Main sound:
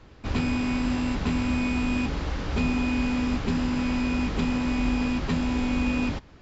slide rail